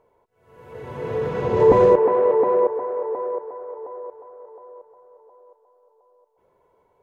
Soft Echo Sweep
A soft transition effect with light delay and reverb processing.
FX, effect, sound-effect, transition